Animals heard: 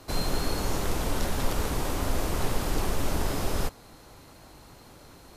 Black-throated Green Warbler